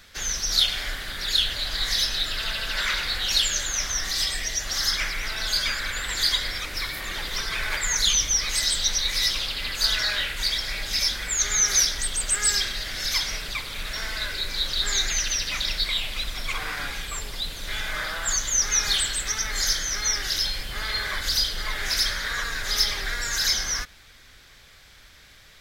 Scottish Village birds
It was early in the morning in May when I recorded this track in Aberfeldy / Scotland. I used the Soundman OKM II microphones in the boundary layer way and a Sony TCD-D7 DAT recorder. Plenty of craws and sparrows.